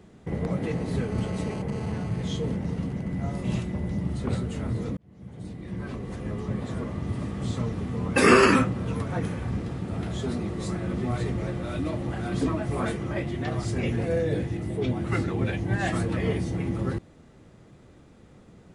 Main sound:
cough